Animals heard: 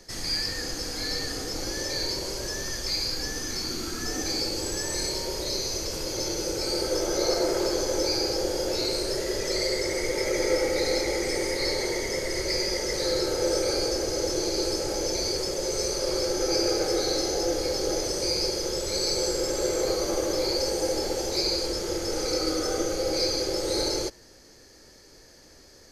Cinnamon-throated Woodcreeper, Fasciated Antshrike, unidentified bird